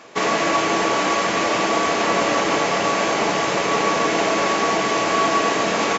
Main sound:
fan